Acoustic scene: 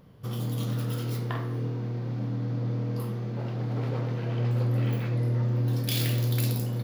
restroom